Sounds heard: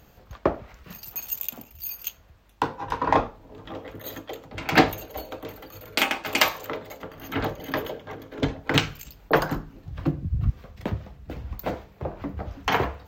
door open close, footsteps, keychain